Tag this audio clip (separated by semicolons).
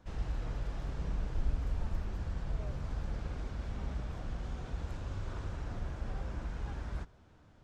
ambience; atmosphere; bus; cars; london; people; public; traffic; walking